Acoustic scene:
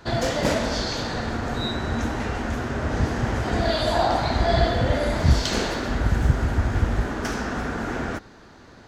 subway station